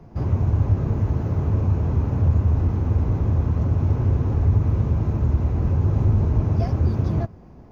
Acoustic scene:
car